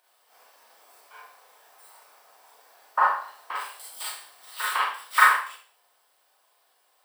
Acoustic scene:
kitchen